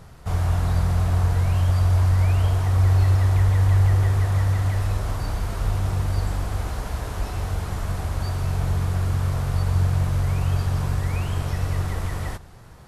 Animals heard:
Northern Cardinal